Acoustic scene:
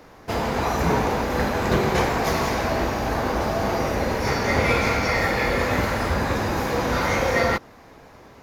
subway station